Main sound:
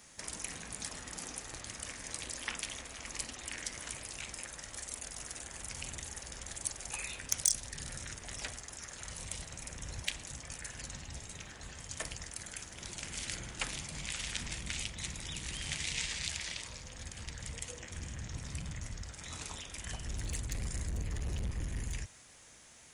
bicycle